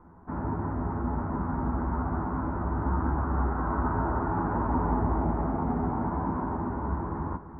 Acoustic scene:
street